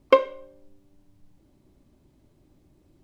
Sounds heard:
bowed string instrument, musical instrument, music